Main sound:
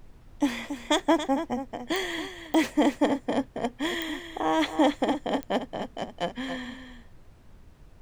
laughter